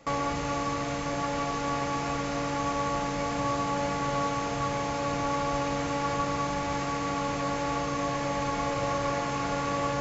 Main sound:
fan